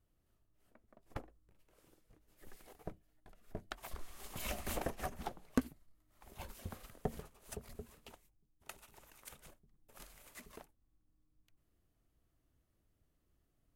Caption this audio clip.
Cardboard Box Rustle
Opening cardboard box, then rustling what inside it.
box, rustle, cardboard